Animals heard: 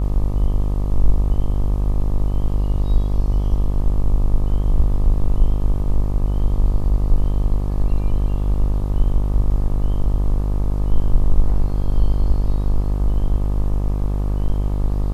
Hermit Thrush, Northern Parula, Red-winged Blackbird, Yellow-rumped Warbler